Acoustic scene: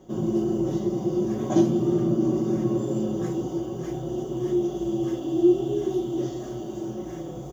bus